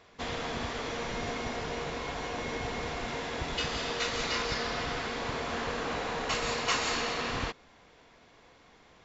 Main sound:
fan